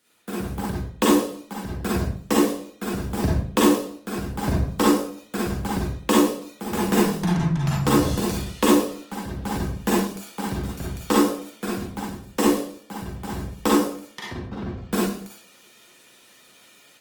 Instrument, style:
drum kit, rock